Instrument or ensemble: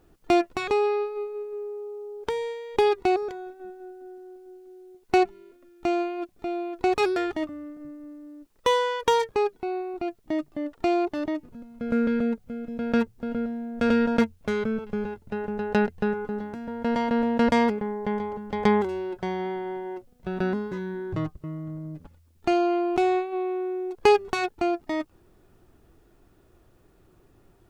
acoustic guitar